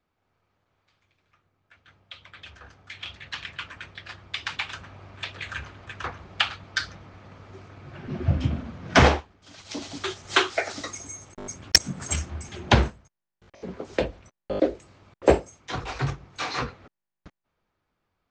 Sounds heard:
door open close, keyboard typing, keychain, wardrobe drawer open close